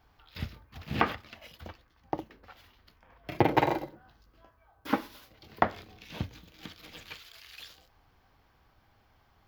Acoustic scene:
kitchen